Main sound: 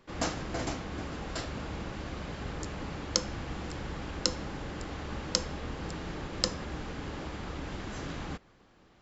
valve